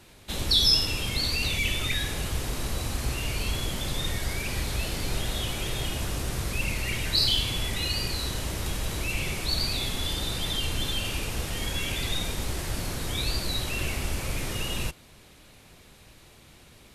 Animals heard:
Eastern Wood-Pewee, Gray Catbird, Veery